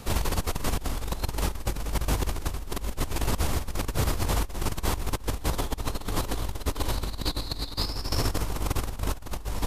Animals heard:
Black-throated Blue Warbler, Ovenbird